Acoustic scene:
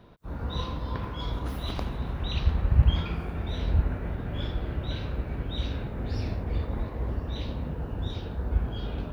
residential area